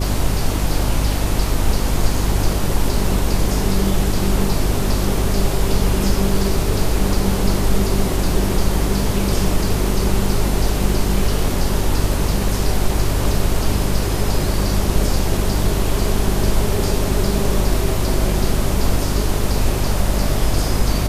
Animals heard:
Black-throated Green Warbler, Eastern Chipmunk